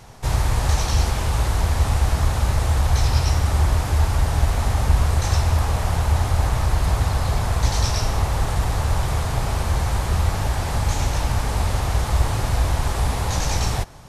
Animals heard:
Gray Catbird